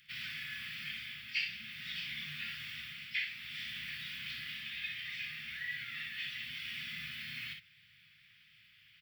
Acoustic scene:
park